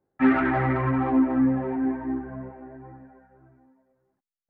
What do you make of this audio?
warm basssynth 4002
Just something that gives one the same comfortable, warm feeling when listening to it. I have tried to obtain a synthbass sound which is warm and slightly overdriven. Listening and watching the video on the link, I wanted something that sounded like it was coming from vintage speakers and valve based synths.These samples were made using Reason's Thor synth with 2 multi-wave oscillators set to saw. Thor's filter 1 was set to 18dB Low pass, Thor's waveshaper was used to provide a touch of soft clip followed by Filter 2 also set to low pass.
analogue, synth-bass, synthbass, vintage, warm